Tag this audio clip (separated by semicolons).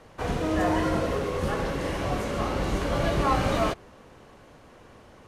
departing; railroad; station; train